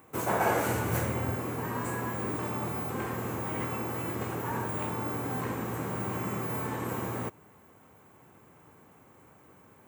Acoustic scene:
cafe